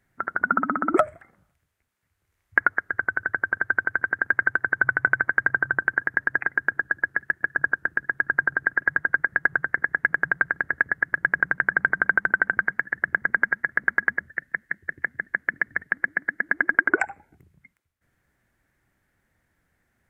Bubbles 2mm
A hydrophone recording of air bubbles being blown through a Plastic tube underwater.Title denotes diameter of tube.This one was made with an old syringe without a needle. DIY Panasonic WM-61A hydrophones > FEL battery pre-amp > Zoom H2 line-in.
bubble, bubbling, water, submerged, hydrophone, bubbles, underwater